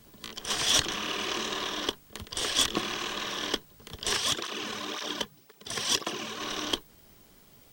telephone 70s circle dial dialing recorded using a Sennheiser wireless dynamic EW135G2 microphone through a Yamaha DM1000 digital console with Cubase software